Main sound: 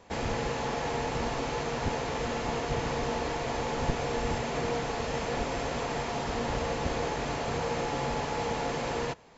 fan